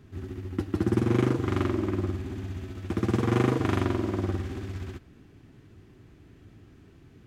Moottoripyörä, vanha, lämmittely, kaasutus / An old motorbike, warm-up, revving, Norton, a four-stroke racer
Moottoripyörä Norton, lämmitystä paikalla, kevyttä kaasuttelua, 4-tahtinen kilpamoottoripyörä.
Paikka/Place: Suomi / Finland / Vantaa
Aika/Date: 1976
Field-Recording, Finland, Finnish-Broadcasting-Company, Moottoriurheilu, Motorbikes, Motorcycling, Motorsports, Soundfx, Suomi, Tehosteet, Yle, Yleisradio